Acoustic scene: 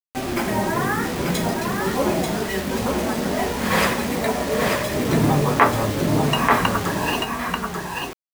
crowded indoor